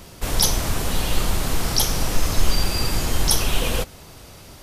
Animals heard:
Black-throated Green Warbler, Red-eyed Vireo, Unknown Mammal